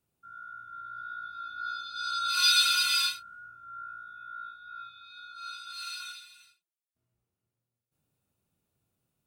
Background for a Teaser Trailer
This track is perfect for a film trailer which hits several "reveals" within it. It was originally recorded on a Zoom H2 of a glass bottle being hit while suspended in the air.
After some modifications, you have this track, ready for your next film trailer.
Like all my sounds, you don't need to mention me as the creator, but if you make a million from it, an open bar at any parties you hold would be nice.
glass-bottle, mysterious, fantasy, murder-mystery, trailer, music, high-pitched, scifi, thriller, ominous, trailer-music, sound-effect